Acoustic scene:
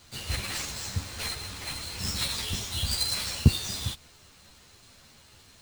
park